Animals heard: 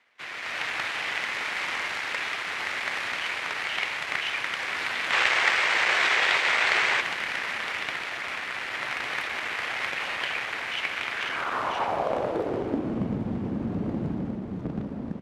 American Robin